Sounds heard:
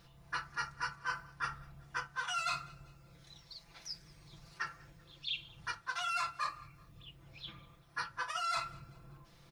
chicken and rooster, fowl, livestock and farm animals and working animals, animal